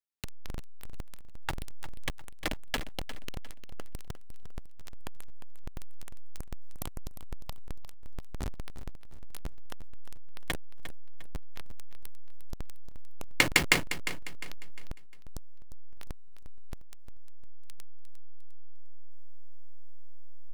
Frying an omlette
Small sound of an egg beeing fried
pan, food, oil, cook, sizzle